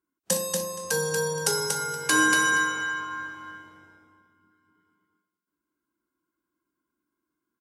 Westminster Quarters, Part 1 of 5
Plastic pen striking sequence of four rods from this set of grandfather clock chimes:
Roughly corresponds to C5, A#4, G#4, D#4 in scientific pitch notation, which is a key-shifted rendition of the first grouping from the Westminster Quarters:
westminster, hour, chiming, clockwork, chime, big-ben, clock, westminster-chimes, music, chimes, grandfather-clock, time, tune, westminster-quarters, cambridge-quarters, grandfather, strike